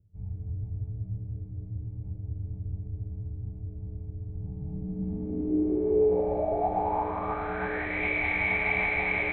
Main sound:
pump